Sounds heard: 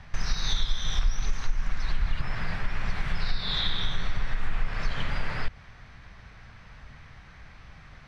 bird, wild animals, animal